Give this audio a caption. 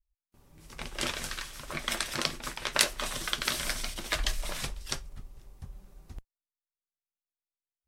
Papers rustling
Sound of papers being shuffled about on a desk for a scene in Ad Astral Episode 4 "Dream Girl.
papers, rustling, shuffle